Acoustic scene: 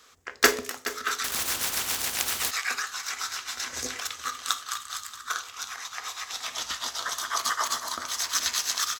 restroom